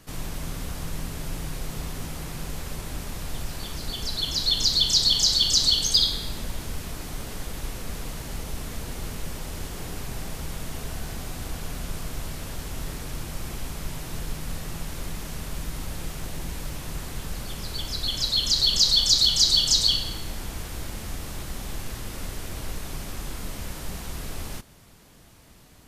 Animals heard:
Ovenbird